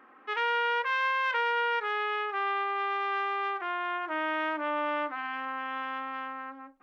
Trumpet - B natural minor - bad-tempo
Part of the Good-sounds dataset of monophonic instrumental sounds.
instrument::trumpet
note::B
good-sounds-id::7397
mode::natural minor
Intentionally played as an example of bad-tempo